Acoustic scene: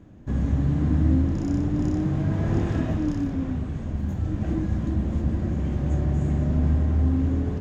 bus